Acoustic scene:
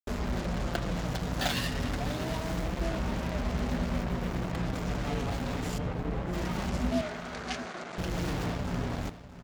restaurant